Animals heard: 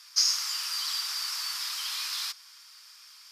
Black-throated Blue Warbler, Blackburnian Warbler, Ovenbird, Red-eyed Vireo, Yellow-rumped Warbler